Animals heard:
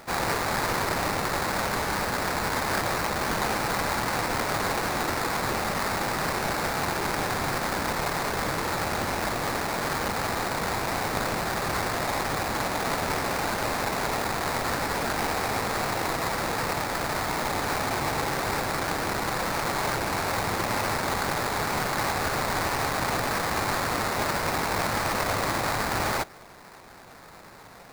Gray Catbird